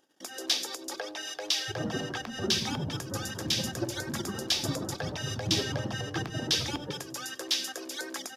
Wah Wah Wah Wah
Short little upbeat electronic music loop
beat, electronic, happy, loop, music